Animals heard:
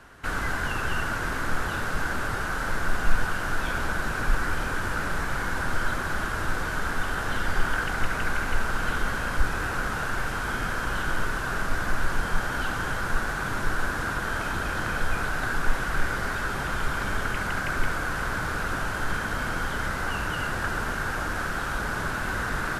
Apapane